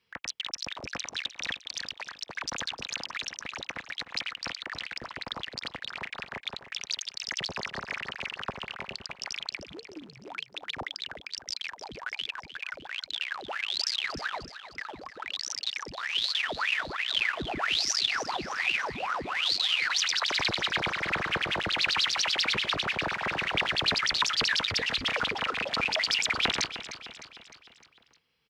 This is a sound made through SynthEdit: A noisewave is constantly compared to a threshold, if it's over then it passes through, altered during the entire sample. This generates short clicks of noises. The click is then processed through a lowpass filter with controllable cutoff and resonance. The cutoff is further tampered by 3 vibratos that has from very low frequencies to so high frequencies that it is actually ringmodulating the sound (0.30). The sound is ending with some ringmodulated clattering noises. Let me first say this before you ask. I've got no plans for releasing this sound generator as a VST plugin. I made this when I was pretty boozed.
clatter, dry, effect, filter, noise, random, ring-modulation, shatter, synth, vibrato